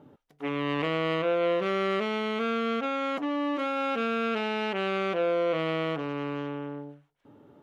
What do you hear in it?
Part of the Good-sounds dataset of monophonic instrumental sounds.
instrument::sax_tenor
note::D
good-sounds-id::6262
mode::harmonic minor